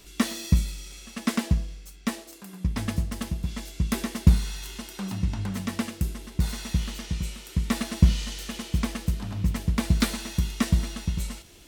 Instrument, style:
drum kit, jazz